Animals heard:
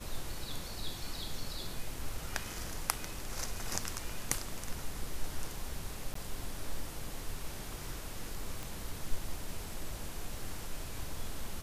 Ovenbird, Red-breasted Nuthatch